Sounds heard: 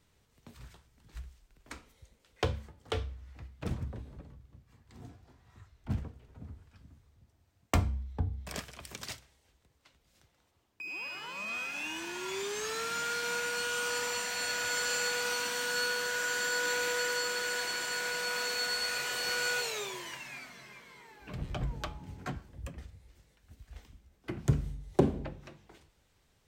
footsteps, vacuum cleaner, wardrobe drawer open close